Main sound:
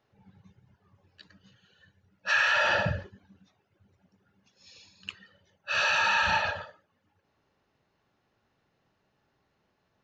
sigh